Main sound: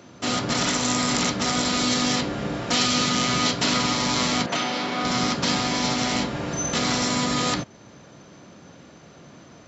slide rail